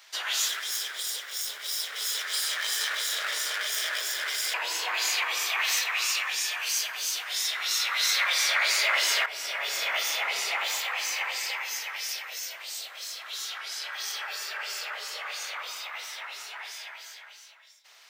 Phaser Effect 002
audacity, Effect, Phaser